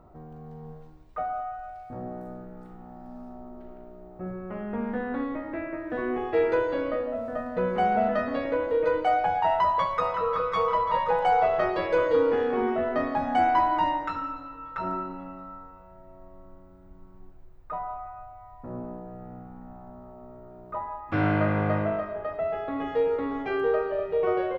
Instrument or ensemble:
solo piano